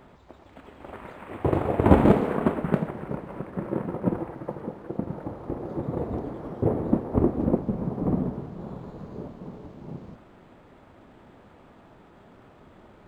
Thunder and rain, thunder far and nearer - ukkossade, ukkonen kauempana ja lahempana
field-recording, ukkonen, thunder, nature, sade, ei-prosessoitu, not-processed, editoitu, edited, rain